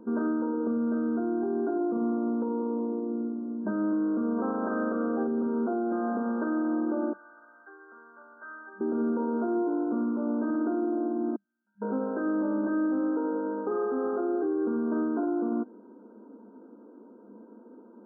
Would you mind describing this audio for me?
Emotional Piano 009 (D# - 120)
Emotional Piano 009 Key: D# - BPM: 120
Loop, Piano